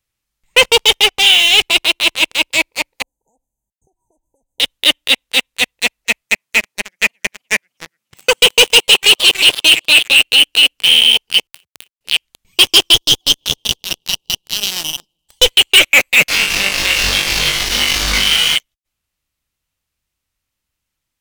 Evil Witch Laugh
Witch, Laugh, Evil